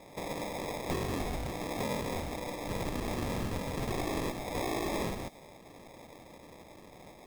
Flock of crows fly & croak around a house in Ostankinskiy district, Moscow
Roland R-26 XY mics